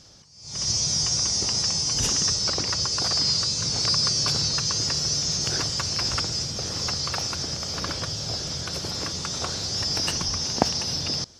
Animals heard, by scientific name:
Thopha saccata